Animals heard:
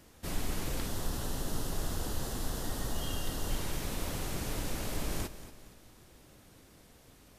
Hermit Thrush